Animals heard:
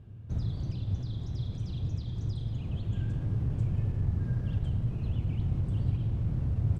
Blue Jay, Eastern Wood pewee, Ovenbird, Red-eyed Vireo